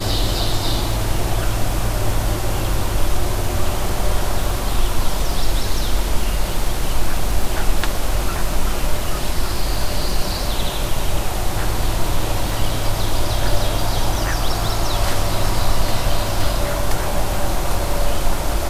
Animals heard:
Chestnut-sided Warbler, Mourning Warbler, Ovenbird, Pine Warbler